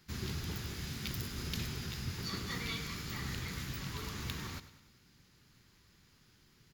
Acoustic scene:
subway station